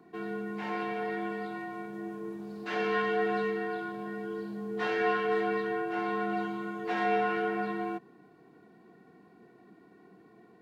I recorded this sound at 12 o'clock on the dot in front of a church in a smaller part of town.